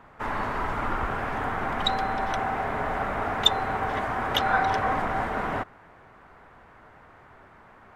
Pressing a doorbell
ringing a doorbell from the outside
bell, creaking, field-recording